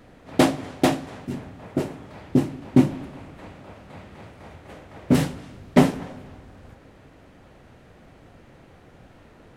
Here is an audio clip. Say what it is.
Building Restoration Work in Progress 01
building, restoration, working